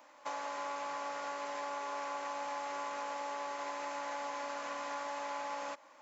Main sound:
fan